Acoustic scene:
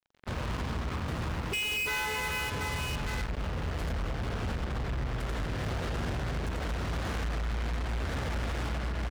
street